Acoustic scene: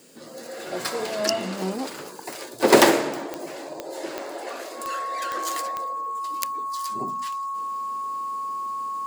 elevator